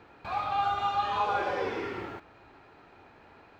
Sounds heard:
cheering, shout, human group actions, human voice